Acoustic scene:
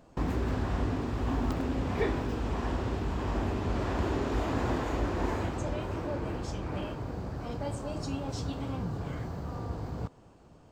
subway